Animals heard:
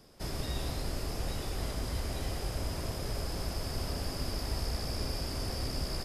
Blue Jay